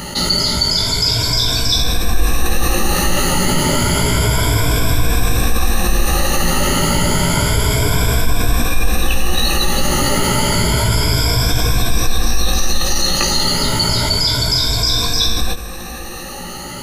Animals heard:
Black-throated Blue Warbler, Ovenbird, Swainson's Thrush